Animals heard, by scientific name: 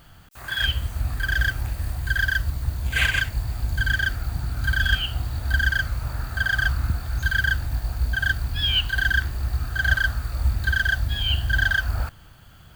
Oecanthus fultoni